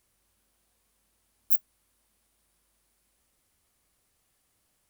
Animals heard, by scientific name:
Phaneroptera falcata